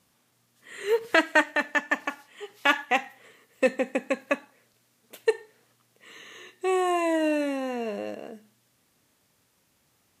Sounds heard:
laughter, human voice